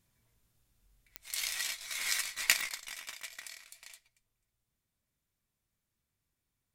shake empty spray
shake a empty spray.